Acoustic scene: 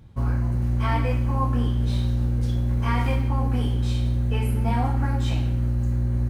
subway station